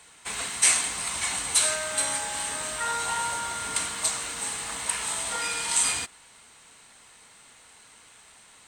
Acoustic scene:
cafe